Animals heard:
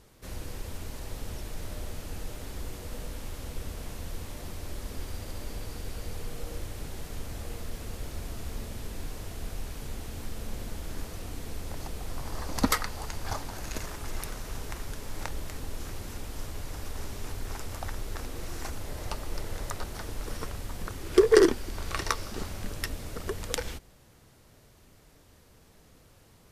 Dark-eyed Junco